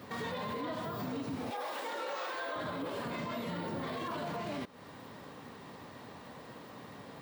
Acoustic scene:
crowded indoor